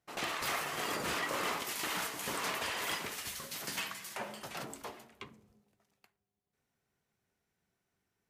Light Metal Crash
A small crash sound I recorded and mixed in Adobe